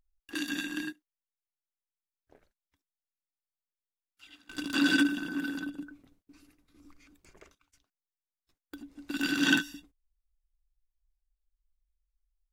Slurping drink with a straw and swallowing it.
Recorded with a Rode NT5 microphone.
Bottle, Drink, Gulp, Liquid, OWI, Slurp, Straw, Swallow